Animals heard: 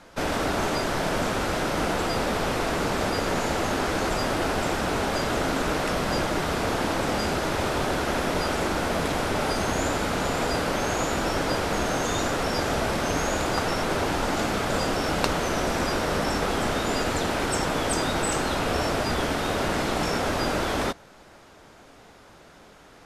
Buff-throated Saltator, Rufous-tailed Hummingbird